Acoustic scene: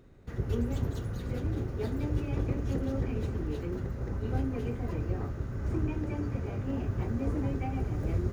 subway